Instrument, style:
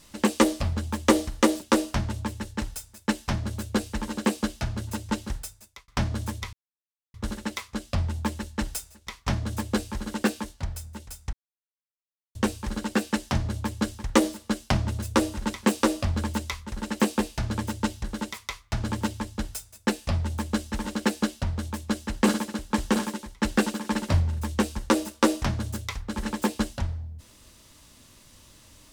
drum kit, latin